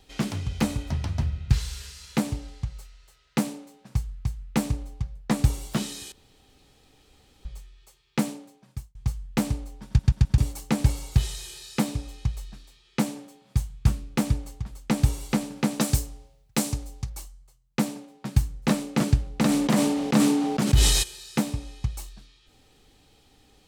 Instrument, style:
drum kit, funk